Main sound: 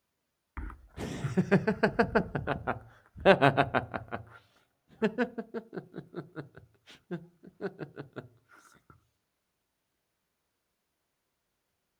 laughter